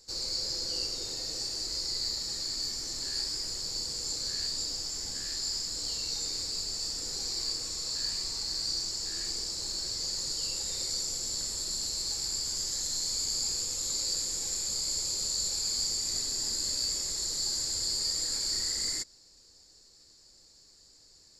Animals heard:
Amazonian Pygmy-Owl, Black-faced Antthrush, Cinnamon-throated Woodcreeper